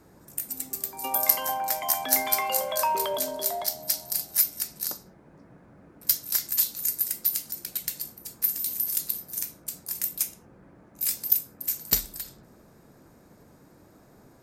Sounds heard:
keychain, phone ringing